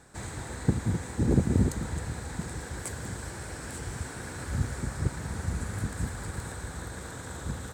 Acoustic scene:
street